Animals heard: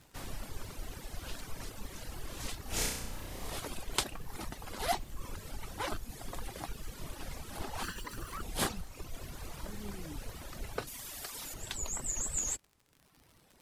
Black-and-white Warbler